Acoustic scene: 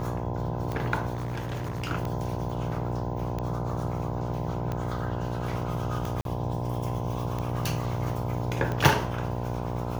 restroom